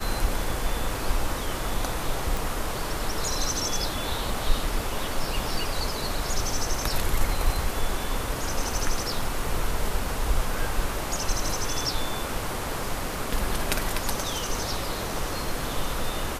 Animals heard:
Mountain Chickadee, Mountain Quail